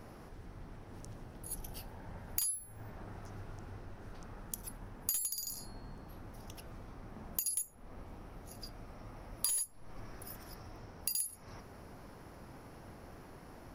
Metal bottle opener dropping on slate stone - outdoor ambi
Repeated drops of a small metal bottle opener onto the slate stone top of my balcony edge. Some Brooklyn street ambi audible.